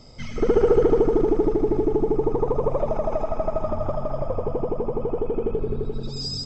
really messed up audio of me talking you cant even tell so it sounds like an alien and i added a droning to give it a good feel